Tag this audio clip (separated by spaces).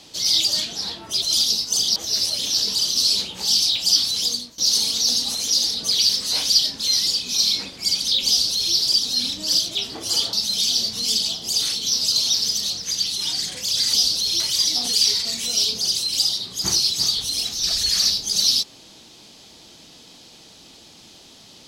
bird chirp field-recording sparrow